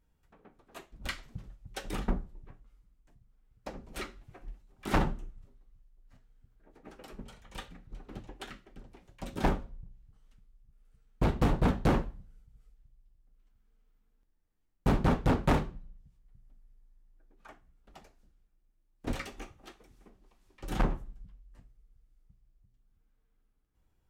break through blocked door
This is the sound of someone trying to break through an ordinary wooden door (house interior) that's being blocked by another person from the other side. You can hear the doorknob being tested, the person outside trying to open the door but having it slammed shut again, banging loudly on the door, then throwing their body against it. This is recorded from the perspective of the person blocking the door (i.e. the noise is outside, the mic is inside).
Recorded with a Blue Yeti mic in Audacity.